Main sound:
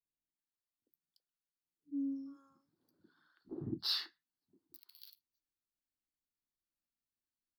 sneeze